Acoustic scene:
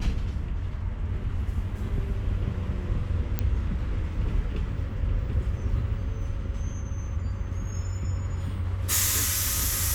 bus